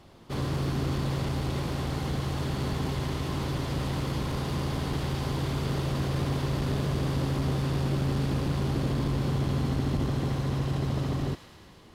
Flight in a helicopter. Unfortunatelly, I didn't recognized the exact type. Recorded with Zoom H1.
flight, helicopter, land, take-off